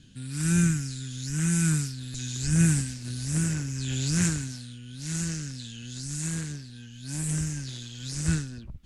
una plaga de mosquitos